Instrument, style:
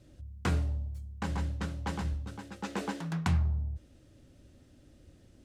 drum kit, jazz